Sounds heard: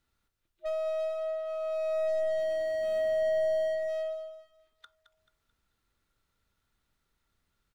wind instrument and woodwind instrument, musical instrument, music